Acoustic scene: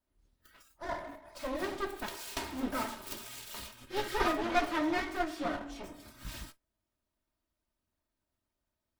elevator